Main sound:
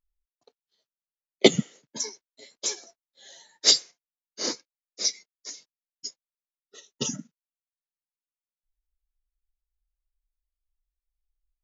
sneeze